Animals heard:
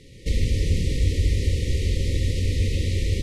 unidentified bird